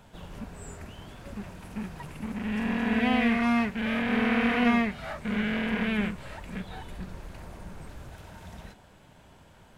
Penguin Calls & Noises
Humboldt penguins making noises
Dublin Zoo 2018
humboldt, calls, zoo, noise, field-recording, bird, cries, penguin